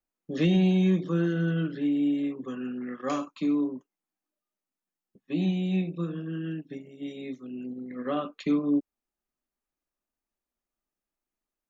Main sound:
sigh